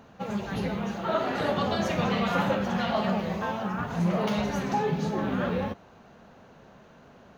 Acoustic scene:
crowded indoor